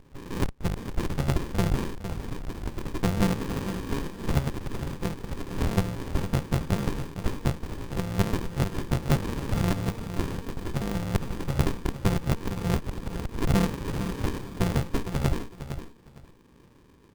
abstract mashed jungle-hop.R
a jungle mash, starts with a bunch of kicks/ crashes.....runs into a timestretched hip hop beat, interrupted by jungle flares (forward and backward).....reminds me of "knobbing"through an old am/fm tuner........
it was created in pro tools by putting the 2 beats side by side and sectioning them into one beat.
amen, bass, beat, brother, chopped, cut, drum, drums, jungle, mash, winstons